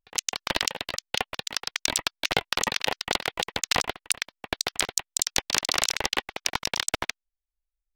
This is a sound made through SynthEdit: A noisewave is constantly compared to a threshold, if it's over then it passes through, altered during the entire sample. This generates short clicks of noises. The click is then processed through a lowpass filter with controllable cutoff and resonance. The cutoff is further tampered by 3 vibratos that has from very low frequencies to so high frequencies that it is actually ringmodulating the sound (0.30). The sound is ending with some ringmodulated clattering noises. Let me first say this before you ask. I've got no plans for releasing this sound generator as a VST plugin. I made this when I was pretty boozed.
clatter, dry, effect, filter, noise, random, ring-modulation, shatter, synth, vibrato